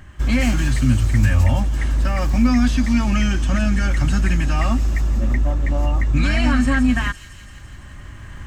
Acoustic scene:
car